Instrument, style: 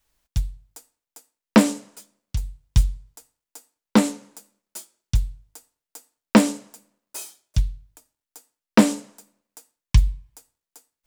drum kit, rock